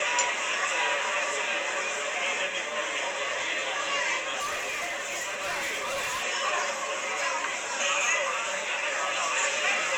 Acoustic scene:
crowded indoor